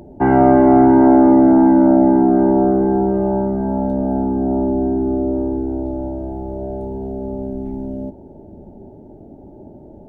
My childhood piano, an old German upright. Recorded using a Studio Projects B3 condenser mic through a Presonus TubePre into an Akai MPC1000. Mic'd from the top with the lid up, closer to the bass end. The piano is old and slightly out of tune, with a crack in the soundboard. The only processing was with AnalogX AutoTune to tune the samples, which did a very good job. Sampled 3 notes per octave so each sample only needs to be tuned + or - a semitone to span the whole range.
It is a dark and moody sounding, a lot of character but in now way "pristine".